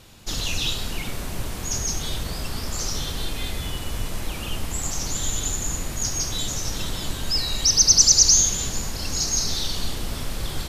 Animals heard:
Black-capped Chickadee, Black-throated Blue Warbler, Ovenbird, Red-eyed Vireo, Wood Thrush